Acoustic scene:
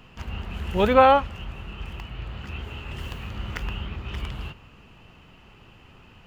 park